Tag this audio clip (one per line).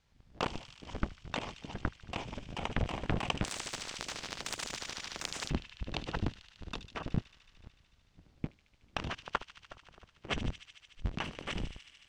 perception
contact-mic
ambient